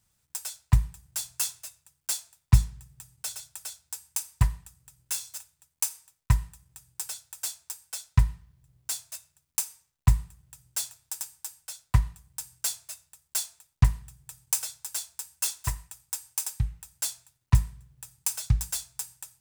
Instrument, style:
drum kit, reggae